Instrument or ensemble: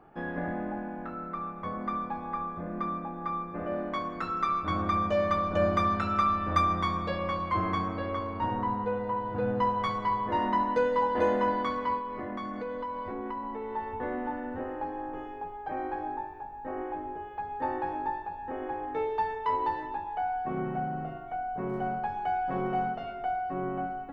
solo piano